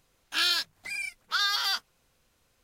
Lamb Chop Speed Up
I used a time expansion technique on Audacity to speed down a goat "baw". The sound becomes a high pitched whine as the frequency has been doubled. There are two goats.